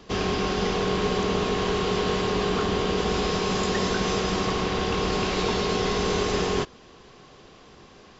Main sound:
pump